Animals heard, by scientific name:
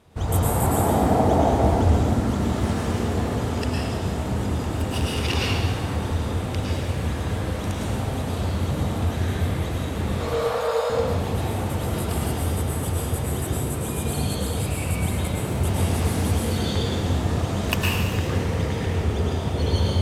Yoyetta celis